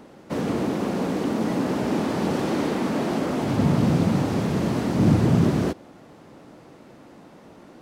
ambience of a mexica navy ship traveling in the ocean at night